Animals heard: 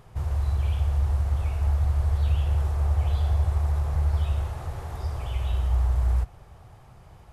Red-eyed Vireo